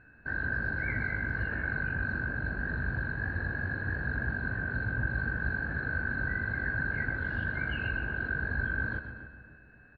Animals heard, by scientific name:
Gryllotalpa gryllotalpa